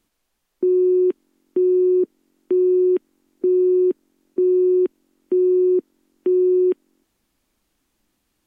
Telephone busy tone recorded on a UK phone
busy, ring, telephone, tone, uk